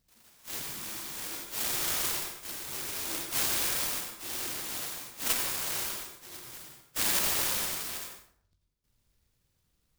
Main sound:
sniff